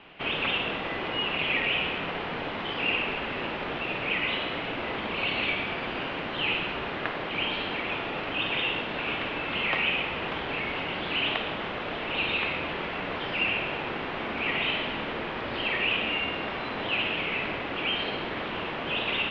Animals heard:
Hermit Thrush, Red-eyed Vireo